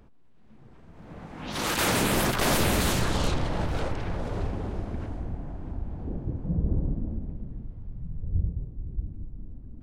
A high-energy, electric-sounding explosion. It might be a plasma charge, an antimatter bomb, a broken warp drive, or something else.
alien, antimatter, bomb, electric, explosion, plasma, radiation, sci-fi